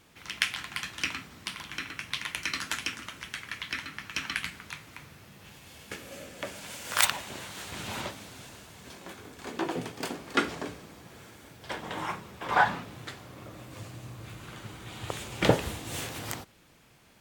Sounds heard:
keyboard typing, keychain, window open close